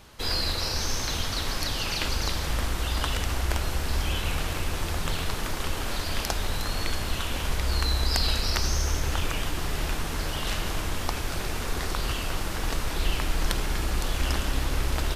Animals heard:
Black-throated Blue Warbler, Eastern Wood pewee, Ovenbird, Red-eyed Vireo